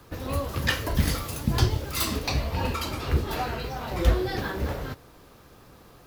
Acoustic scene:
restaurant